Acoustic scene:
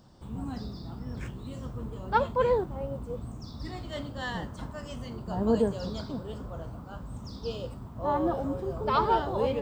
park